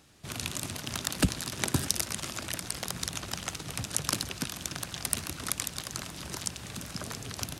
Plastic grocery bags
You could pretend this what ever you want. It could be fire crackling, a rock slide, walking through snow, an ocean… but it’s just a bunch of Safeway and Walmart grocery bags. Have fun
static, click